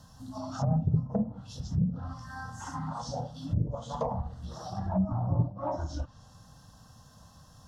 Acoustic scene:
crowded indoor